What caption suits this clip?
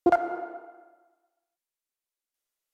MA SFX Console 4
Sound from pack: "Mobile Arcade"
100% FREE!
200 HQ SFX, and loops.
Best used for match3, platformer, runners.
soundeffect, abstract, sound-design